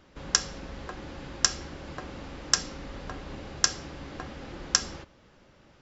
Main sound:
valve